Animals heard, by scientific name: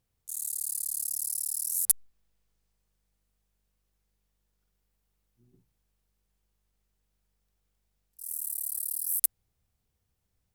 Acrometopa macropoda